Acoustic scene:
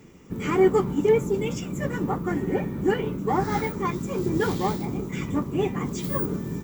car